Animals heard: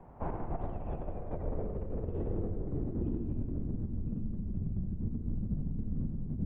Blue-headed Vireo, Red-eyed Vireo